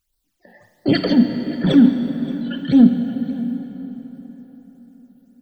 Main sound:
throat clearing